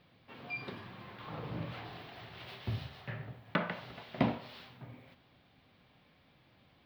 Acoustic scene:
elevator